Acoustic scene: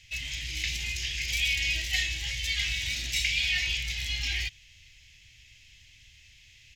crowded indoor